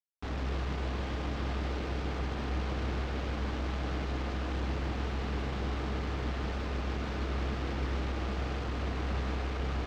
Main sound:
fan